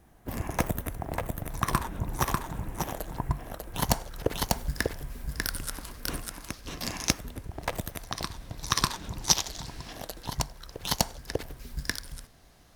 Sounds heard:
chewing and mastication